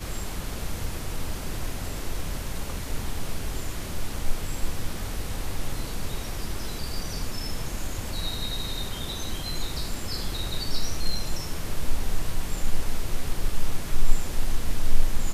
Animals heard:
Brown Creeper, Winter Wren